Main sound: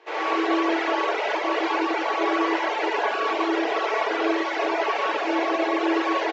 fan